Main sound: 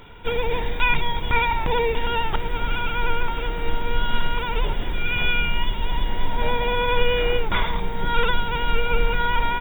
mosquito